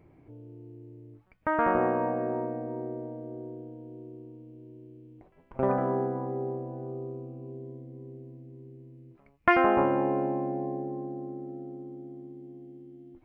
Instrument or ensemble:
electric guitar